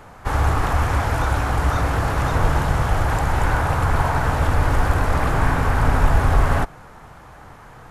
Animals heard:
American Crow